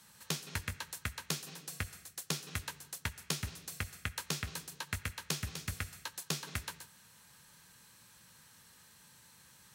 A TR 707 drumloop with FX reverb, 80's like, 120 Bpm